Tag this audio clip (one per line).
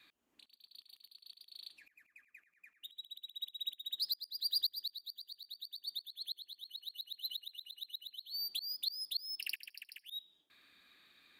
bird
cage
canary
field-recording
metal
singing-bird
tweet